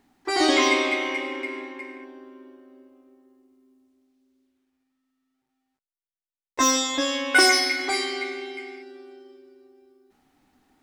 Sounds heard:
plucked string instrument, musical instrument, music